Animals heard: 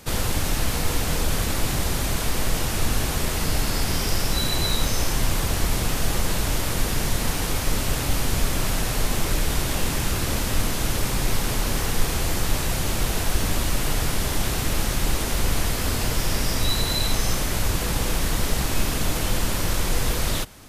Black-throated Green Warbler